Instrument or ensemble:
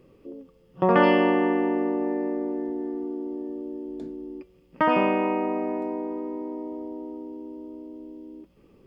electric guitar